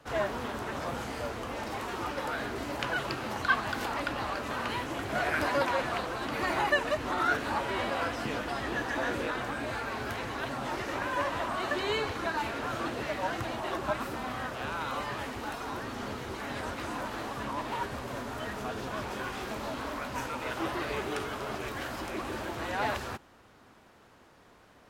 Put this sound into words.
outdoor community festival crowd ext medium meal time english and german voices and movement everywhere2 kitchen right
outdoor, festival, medium, community, crowd, ext